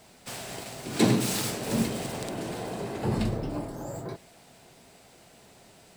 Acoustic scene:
elevator